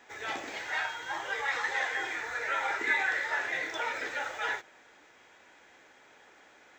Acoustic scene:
crowded indoor